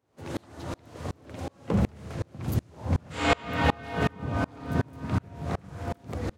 20110220 street.churchbell.02
people walking and talking, and slow pealing from church bells in background. Recorded in the surroundings of the Cordoba (S Spain) cathedral with PCM M10 recorder internal mics
bell, field-recording, pealing, street-noise, talk